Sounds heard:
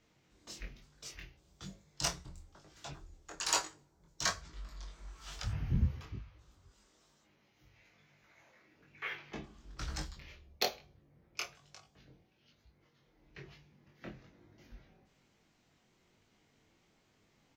door open close, footsteps, light switch